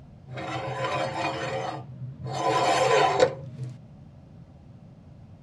Brushing Against Metal
brush, impact, steel, blade, percussion, clank, ting, scabbard, metal, ring, bell, sharpen, shing, sharp, knife, scrape, metallic, hit, clang, sword